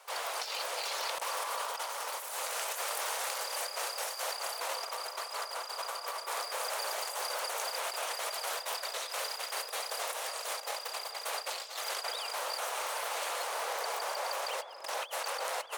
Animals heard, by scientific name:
Gryllus bimaculatus